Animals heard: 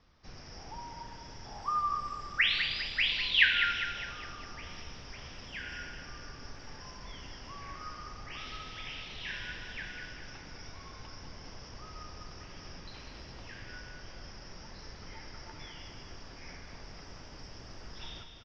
Ash-throated Gnateater, Gray Antbird, Screaming Piha, Thrush-like Wren